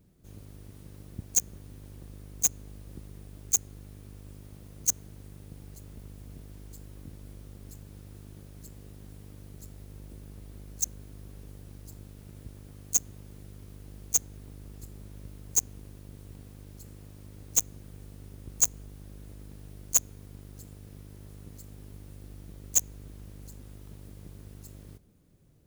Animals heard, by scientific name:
Eupholidoptera garganica